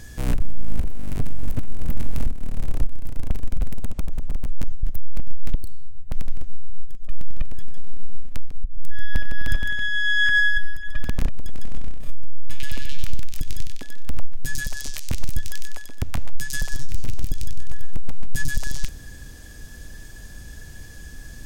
Fx Glitch 3
3, fx, glitch